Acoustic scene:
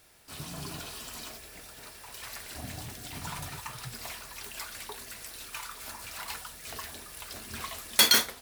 kitchen